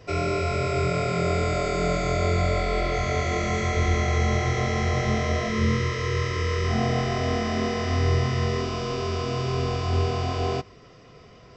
Dark ambient drone created from abstract wallpaper using SonicPhoto Gold.
ambient, atmosphere, drone, img2snd, dark, sonification